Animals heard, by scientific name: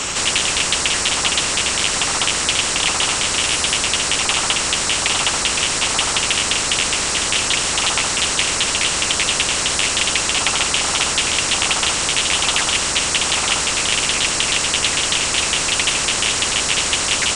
Boana bischoffi, Boana prasina, Sphaenorhynchus surdus